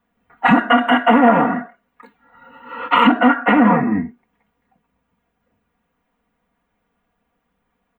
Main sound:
throat clearing